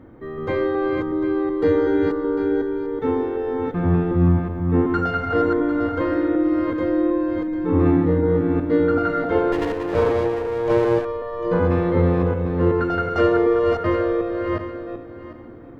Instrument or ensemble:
solo piano